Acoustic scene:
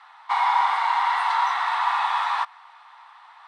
subway